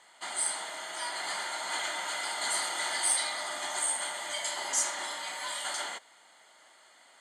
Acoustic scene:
subway